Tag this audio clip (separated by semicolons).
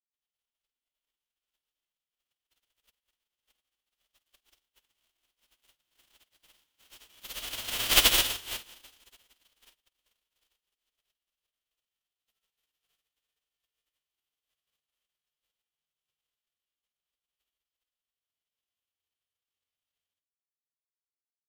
ambience; street; binaural; birds; city; street-noise; ambient; field-recording; traffic